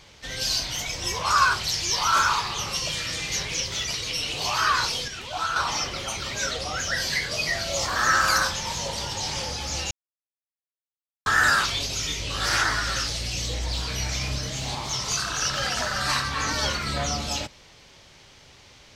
bird market in jogjakarta
This is the atmosphere of the recording bird market in Yogyakarta, Indonesia
Recorded in June 2013. Enjoy ..
I use Zoom H4N
nature, ambient, market, indonesia, birds, field-recording, yogyakarta, bird